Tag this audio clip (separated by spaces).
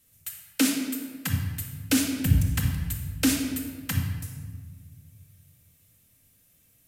beat drum hiphop loop